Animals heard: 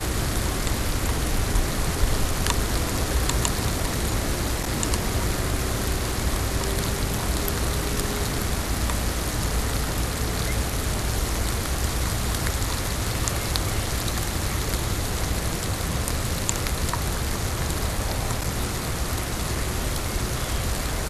Red-winged Blackbird